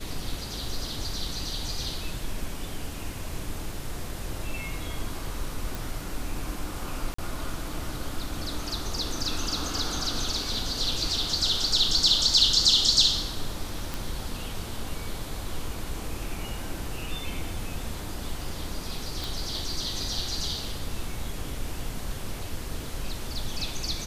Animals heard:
Ovenbird, Wood Thrush